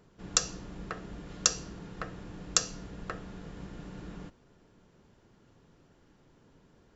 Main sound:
valve